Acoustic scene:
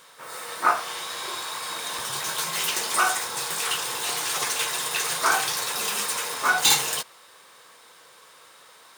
restroom